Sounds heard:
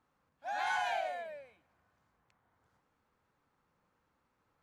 cheering, human group actions